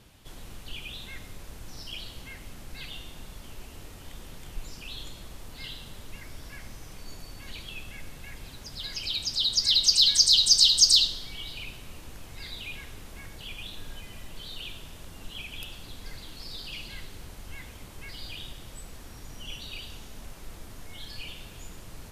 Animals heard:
Black-throated Green Warbler, Ovenbird, Red-eyed Vireo, White-breasted Nuthatch, Wood Thrush